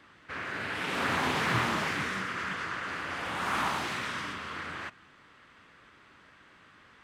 HIGHWAY TRAFFIC passby of cars, trucks and motorbike - 03 meters
Highway traffic, multiple passby of cars, trucks and motorbike, recorded at different distances, stereo AB setup.
Recorded on february 2018, CAEN, FRANCE
Setup : AKG C451 AB setup - Sounddevices 442 - Fostex Fr2le
field-recording, road, cars, Highway, passby, motorbike, traffic, trucks